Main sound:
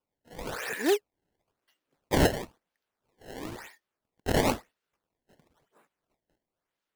sneeze